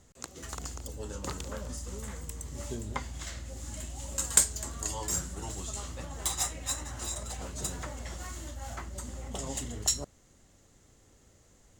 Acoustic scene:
restaurant